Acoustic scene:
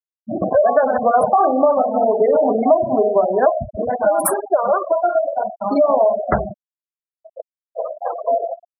crowded indoor